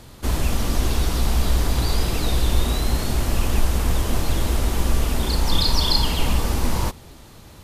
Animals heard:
Eastern Wood pewee, Mourning Warbler